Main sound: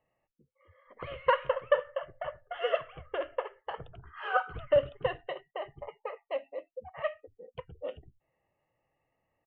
laughter